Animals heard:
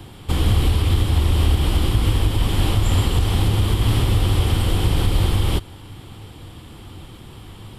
Black-capped Chickadee